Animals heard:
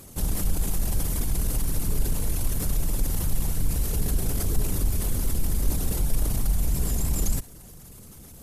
Black-and-white Warbler